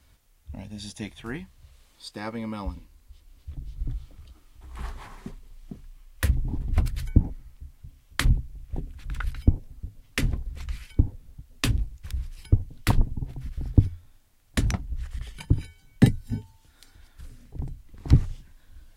melon-stab-take3
Sounds of a knife stabbing a melon that creates the audio fx of a person being stabbed or attacked with a knife.
foley, knives, sound-effect, stab, stabbing, studio-foley